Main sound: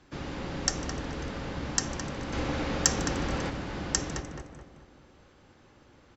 valve